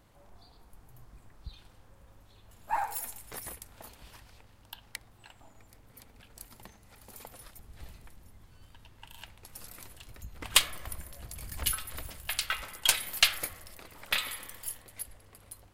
opening and sliding metal grid gate with key
Not he most interesting sound of the world, but our arrival to our inn while on vacations in the south of chile. metal sliding grid, mid day, keychain and lock, birds singing in the back. arrival to a calm place
calm, close, closing, door, entrance, gate, grid, key, keychain, keys, lock, locking, metal, open, opening, out-door, slide, sliding, sliding-door